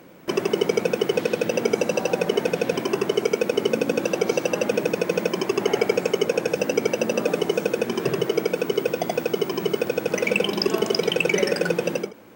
ZX Spectrum Music
Some classical piece in an awful variation.
game, game-music